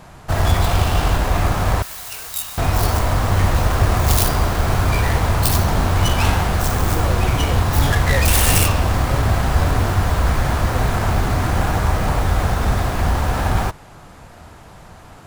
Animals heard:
Gray Catbird, Red-winged Blackbird